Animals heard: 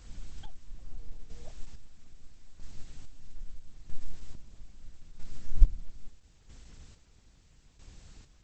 Hawaiian Petrel